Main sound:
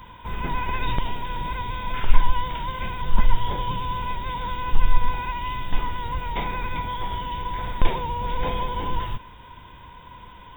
mosquito